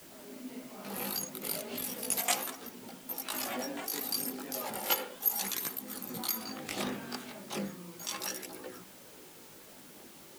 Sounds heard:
keys jangling, domestic sounds and home sounds